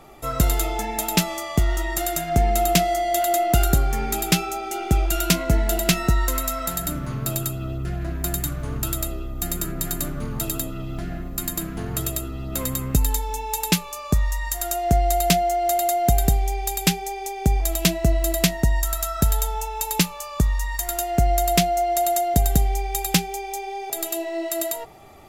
Sad Hard Beat.
Hip Hop Type Sad Beat 153bpm. I Made it on abelton live lite.
hard, beat, drum, bass, sad, loop